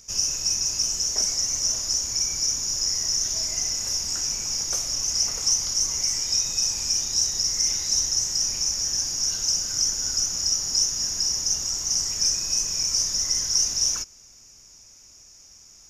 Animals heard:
Black-capped Becard, Collared Trogon, Dusky-capped Flycatcher, Hauxwell's Thrush, Plumbeous Pigeon, Thrush-like Wren, Yellow-margined Flycatcher, unidentified bird